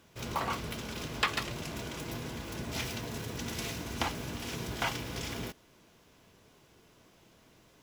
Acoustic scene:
kitchen